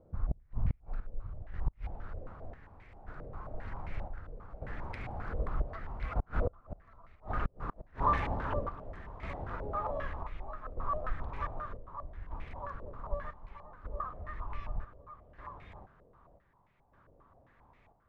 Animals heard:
Canada Goose